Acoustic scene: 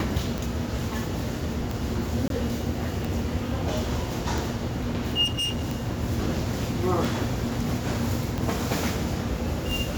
subway station